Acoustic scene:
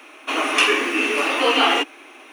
crowded indoor